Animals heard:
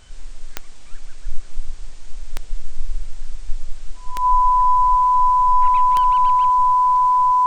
Band-rumped Storm-Petrel